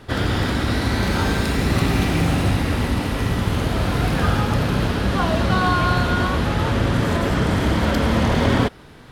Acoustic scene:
street